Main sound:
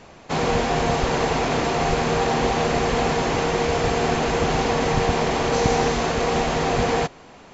fan